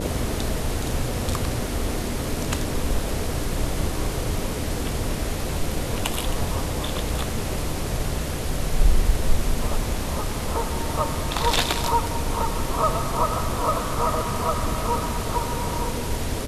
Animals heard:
Canada Goose